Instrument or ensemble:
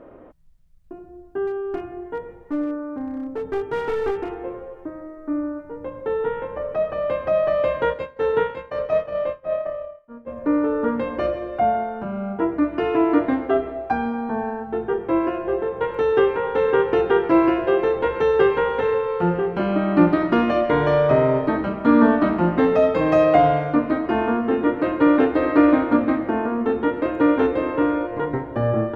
solo piano